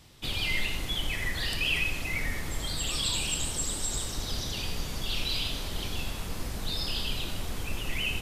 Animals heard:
Black-and-white Warbler, Ovenbird, Red-eyed Vireo, Rose-breasted Grosbeak